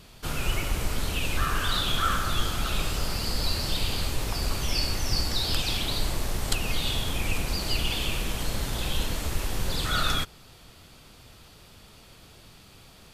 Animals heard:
American Crow, American Robin, Louisiana Waterthrush, Pine Warbler, Red-eyed Vireo, Red-winged Blackbird